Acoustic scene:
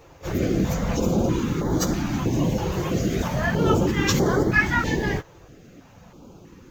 park